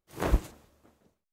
clothes drop 2
cloth, Clothes, drop, material